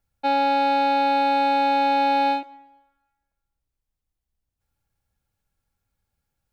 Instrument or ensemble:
accordion